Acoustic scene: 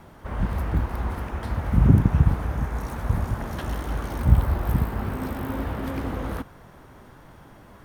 residential area